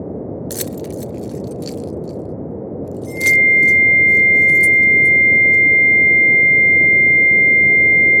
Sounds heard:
keys jangling, domestic sounds and home sounds